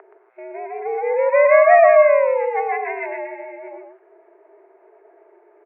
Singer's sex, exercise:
male, scales